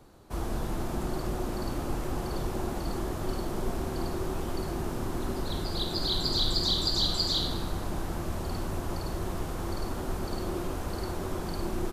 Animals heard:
Ovenbird